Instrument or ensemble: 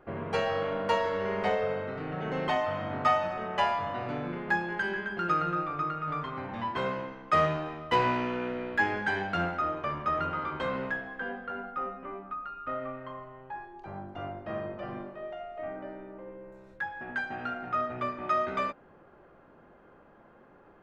solo piano